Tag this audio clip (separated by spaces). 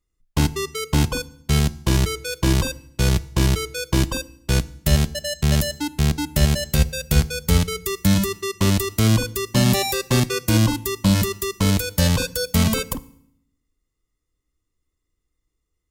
8-bit 8bit aka Blix Bytes Fantasy Happy Lost Micah Moons Young